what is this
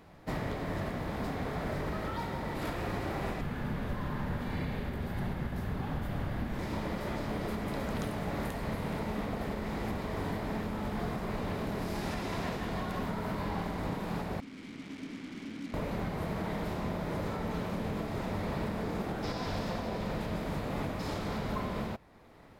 train station busy
paris, station, train